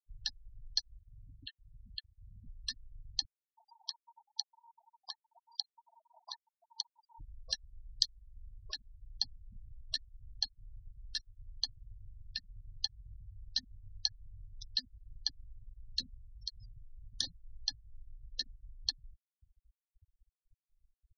Grandads Wall Clock c1926
A recording of my grandfather's old pendulum wall clock, made in about 1926. The mechanism is worn and ticks unevenly, with occasional clunks from damaged cogwheel teeth. Recorded from inside the case, it is entirely unedited so contains slight ambient noise.
Old-clock, Pendulum-clock, uneven-tick, Wall-clock, worn-clock